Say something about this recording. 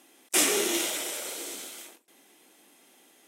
Blood Spurt2
Sword noises made from coat hangers, household cutlery and other weird objects.
War, Action, Fight, Foley, Battle